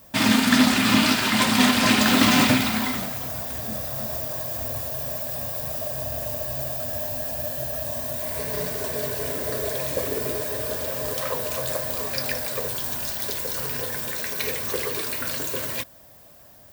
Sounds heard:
running water, toilet flushing